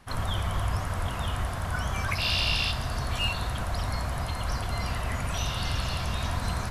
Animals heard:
Gray Catbird, Red-winged Blackbird